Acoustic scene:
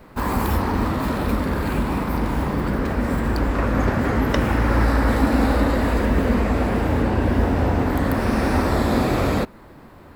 residential area